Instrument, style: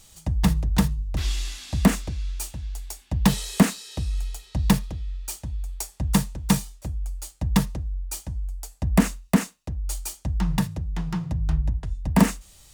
drum kit, neworleans